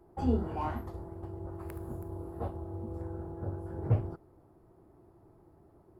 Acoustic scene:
bus